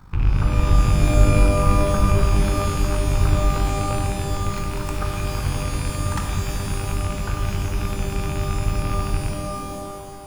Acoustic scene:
car